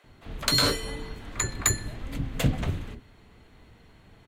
SF Cable Car (SFMT) Bell 1, then Bell 2
SF Cable Car bells ringing
San-Francisco, cable-car, bells